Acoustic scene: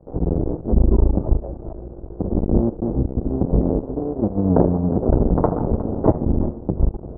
restaurant